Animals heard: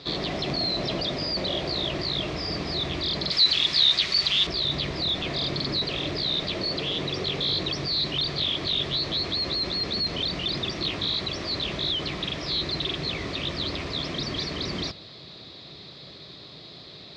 Eurasian Skylark